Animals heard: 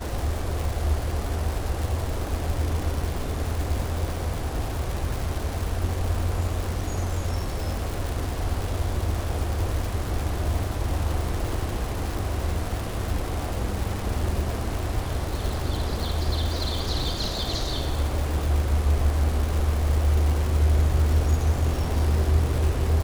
Brown Creeper, Ovenbird